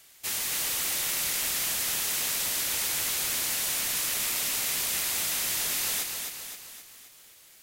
No Signal (Original Interference)
Static, Sound Effect
analogic, antigua, conexion, connection, digital, electric, electronic, glitch, no, noise, old, radio, signal, static, television, tv, vhs